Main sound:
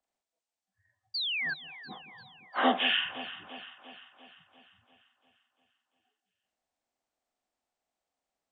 sneeze